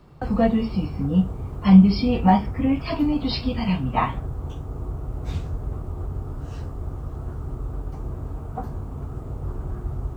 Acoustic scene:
bus